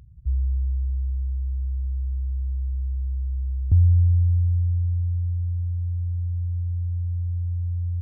Part of the Epsilon loopset, a set of complementary synth loops. It is in the key of C major, following the chord progression Cmaj7 Fmaj7. It is four bars long at 110bpm. It is normalized.